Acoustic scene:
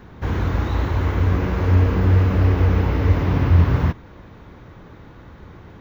residential area